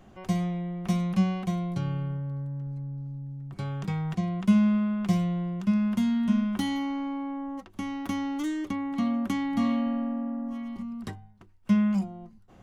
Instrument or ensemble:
acoustic guitar